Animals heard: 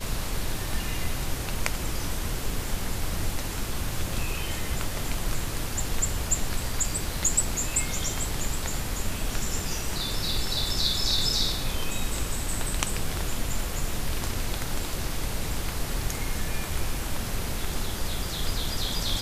Black-throated Green Warbler, Eastern Chipmunk, Ovenbird, Wood Thrush